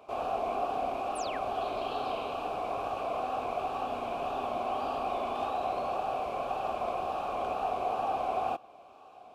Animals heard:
Eastern Wood pewee, Mourning Warbler